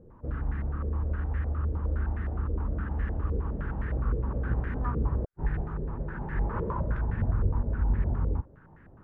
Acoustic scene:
car